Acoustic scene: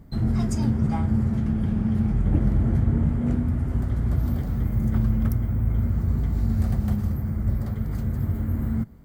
bus